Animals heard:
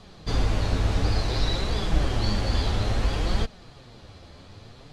American Goldfinch